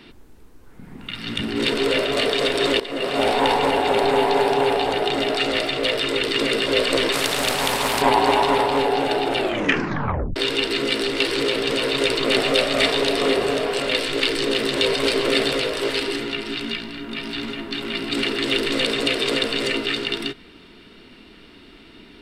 A "Wind Wand" from folk instrument company Lark in the Morning (a kind of bullroarer consisting of a kind of mast supporting several large rubber bands which is swung around the head).
air, band, blades, bullroarer, fan, propeller, rotate, rotor, rubber, turbine